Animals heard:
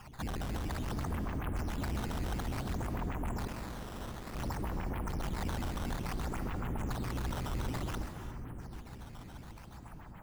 American Robin